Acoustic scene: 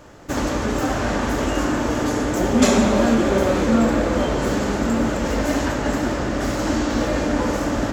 subway station